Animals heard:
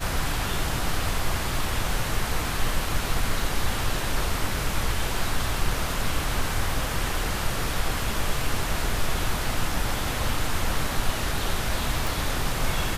Ovenbird, Wood Thrush